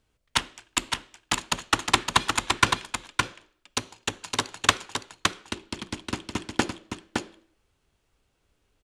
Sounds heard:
computer keyboard, typing, domestic sounds and home sounds